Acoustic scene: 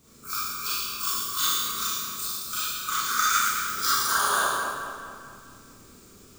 restroom